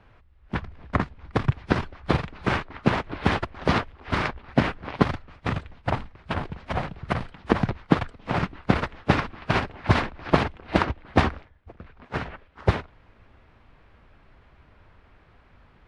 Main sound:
footsteps